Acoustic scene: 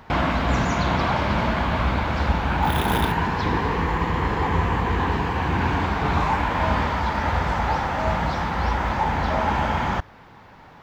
park